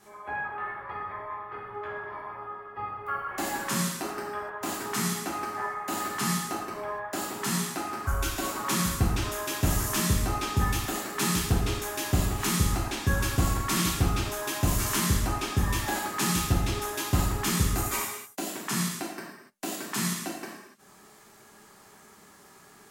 cool music made by me 5
this is some cool awesome music made in garageband :)
awesome, cool, free, music